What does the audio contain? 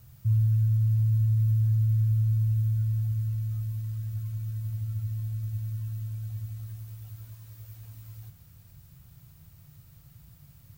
Standard open A Major 7th chord. The same as A Major except the G (3rd) string which has the 1st fret held. Down strum. If any of these samples have any errors or faults, please tell me.